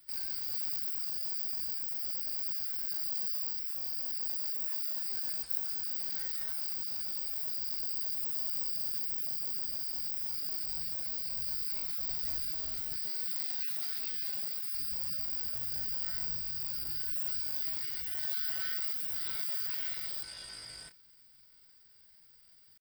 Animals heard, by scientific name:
Ruspolia nitidula